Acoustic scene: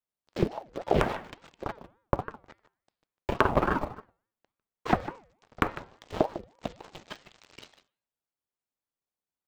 kitchen